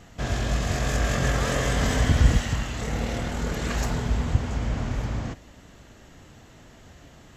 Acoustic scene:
street